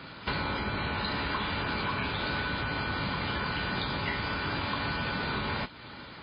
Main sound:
pump